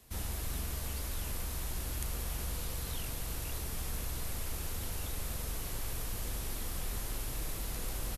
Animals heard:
Eurasian Skylark